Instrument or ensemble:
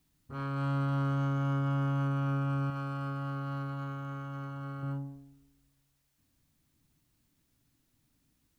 contrabass